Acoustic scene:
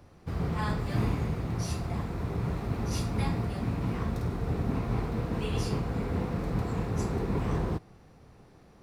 subway